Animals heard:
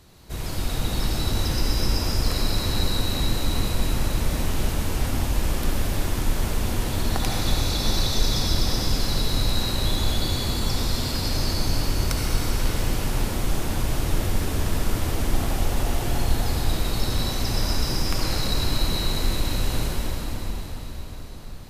Ovenbird, Winter Wren